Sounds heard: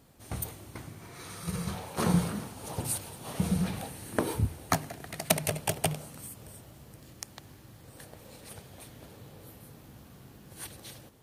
footsteps, keyboard typing